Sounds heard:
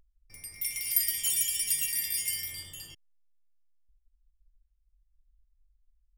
chime, bell